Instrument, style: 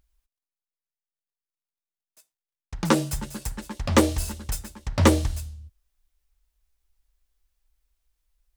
drum kit, neworleans